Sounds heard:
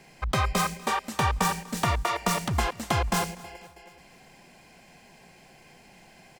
drum kit, percussion, musical instrument, music